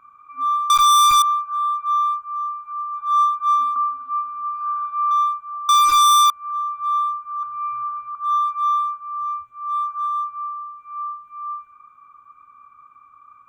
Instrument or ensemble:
wine glasses